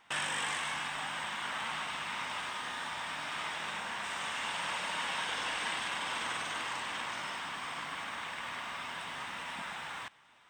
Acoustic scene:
street